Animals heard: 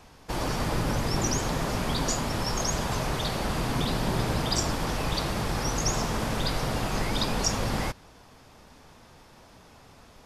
Cabanis's Wren, Rufous-capped Warbler